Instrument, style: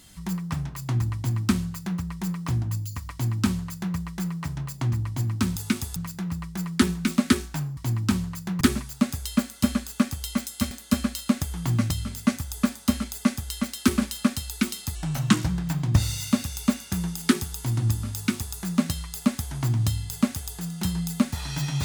drum kit, latin